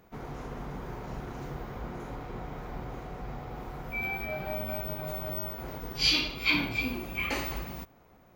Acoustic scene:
elevator